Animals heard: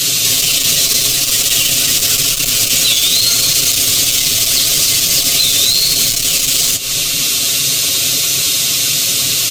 Eastern Wood pewee, Red-eyed Vireo, Unknown